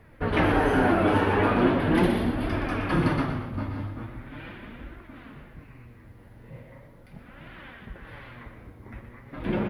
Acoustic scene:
elevator